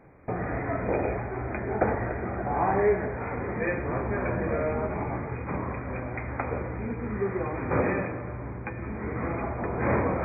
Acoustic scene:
restaurant